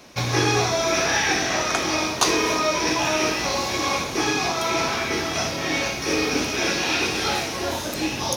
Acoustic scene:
restaurant